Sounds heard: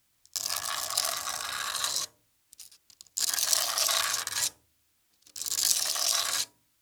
tools